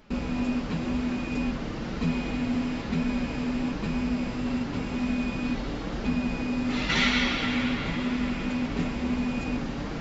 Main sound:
slide rail